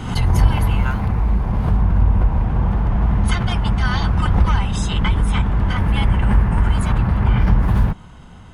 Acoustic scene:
car